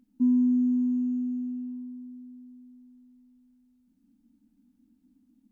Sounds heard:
mallet percussion, percussion, musical instrument, music